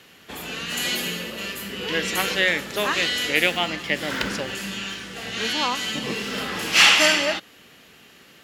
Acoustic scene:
cafe